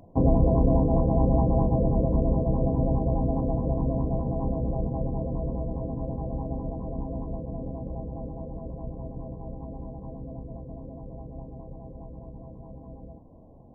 This sample is part of the "PPG MULTISAMPLE 003 Lfoed"
sample pack. It is an experimental sound effect, suitable for
experimental music or as a sound effect. It consists of a texture with
some LFO
and fades on it. In the sample pack there are 16 samples evenly spread
across 5 octaves (C1 till C6). The note in the sample name (C, E or G#)
does not indicate the pitch of the sound but the key on my keyboard.
The sound was created on the PPG VSTi. After that normalising and fades where applied within Cubase SX.